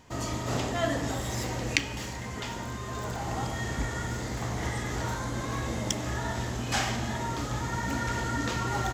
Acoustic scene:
restaurant